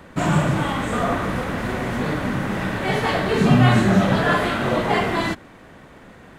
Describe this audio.
13092014 mostki las vegas restaurant 002
Fieldrecording made during field pilot reseach (Moving modernization
project conducted in the Department of Ethnology and Cultural
Anthropology at Adam Mickiewicz University in Poznan by Agata Stanisz and Waldemar Kuligowski). Soundscape of the Las Vegas restaurant in Mostki village. Recordist: Robert Rydzewski. Editor: Agata Stanisz